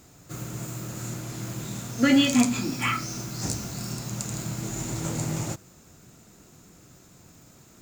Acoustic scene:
elevator